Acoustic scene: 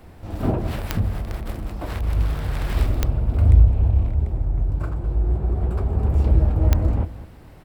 bus